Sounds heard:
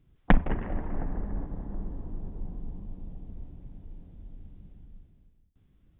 explosion